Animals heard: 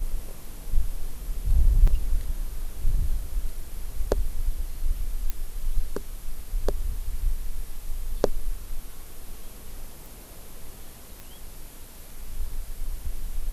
House Finch